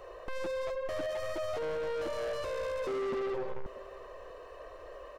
Pad riff 4
riff, 4, pad